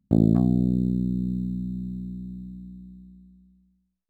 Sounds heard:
bass guitar, guitar, plucked string instrument, musical instrument, music